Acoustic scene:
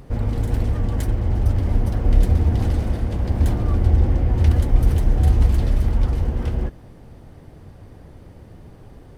bus